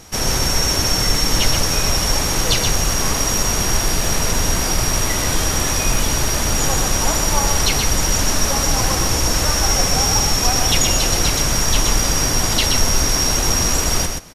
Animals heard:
Collared Sunbird